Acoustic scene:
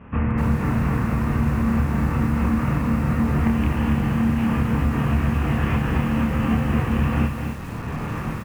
restroom